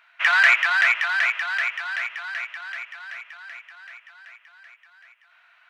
the light
chopped up vocal and processed with delay and a touch of distortion
delay, processed, vocal